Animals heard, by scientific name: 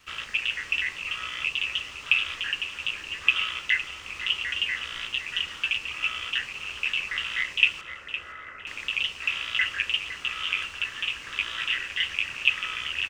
Boana bischoffi, Scinax perereca, Sphaenorhynchus surdus